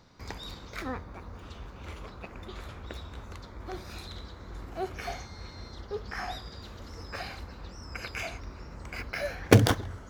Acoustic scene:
park